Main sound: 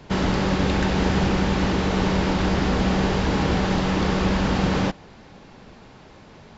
pump